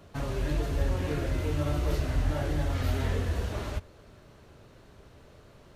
Atmosphere Hotel Nepal
People chatting in a lobby of low budget Nepalese hostel
lobby, Nepalese, indistinct, chatter